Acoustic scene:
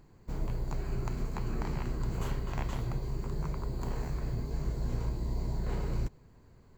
elevator